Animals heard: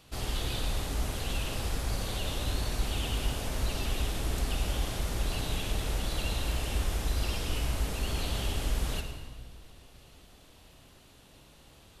Red-eyed Vireo